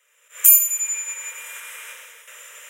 13 Campana timbre Hotel IPIALES2
field-recording, grabacion-de-campo, paisaje-sonoro, pasto-sounds, proyecto-SIAS-UAN, SIAS-UAN-project, sonidos-de-pasto, soundscape